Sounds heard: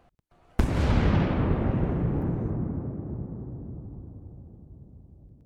boom, explosion